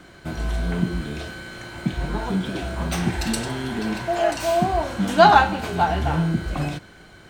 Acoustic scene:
crowded indoor